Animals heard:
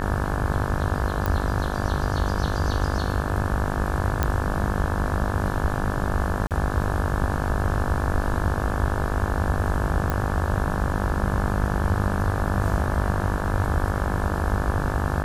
Ovenbird